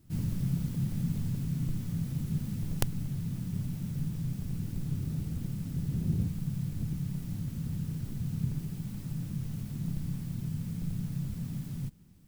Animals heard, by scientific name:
Tylopsis lilifolia